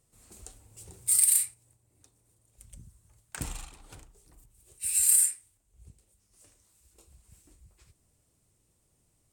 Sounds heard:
footsteps, window open close